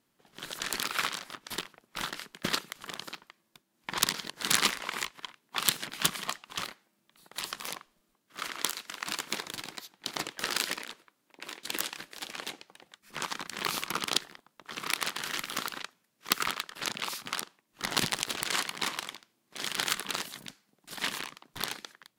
Newspaper / Paper Bag MAnipulation
Hand manipulation, thick paper bag.